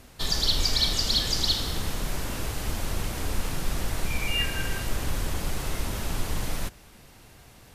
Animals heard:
Hermit Thrush, Ovenbird, Wood Thrush